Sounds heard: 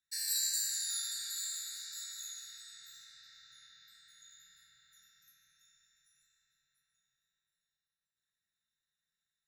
chime, bell